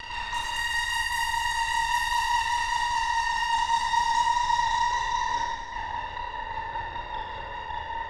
violin arco vibrato